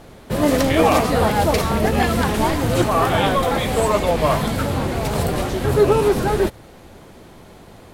walla market croatian XY
Unprocessed recording of market walla. Language: croatian.
field-recording, market